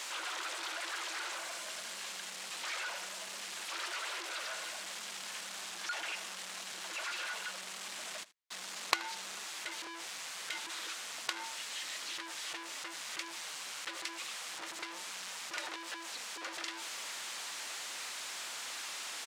Recorded two can / tins with beer